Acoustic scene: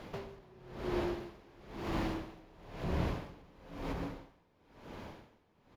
bus